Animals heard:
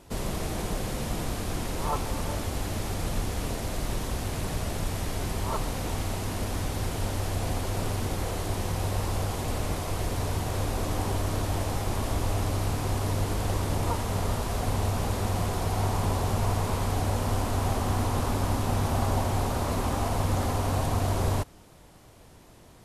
Canada Goose